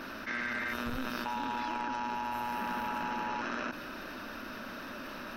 A sound I put together to creep out a coworker using an old phone, an mp3 player and soldering.